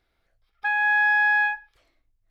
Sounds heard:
wind instrument and woodwind instrument, musical instrument, music